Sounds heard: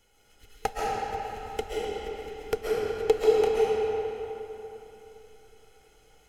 dishes and pots and pans, domestic sounds and home sounds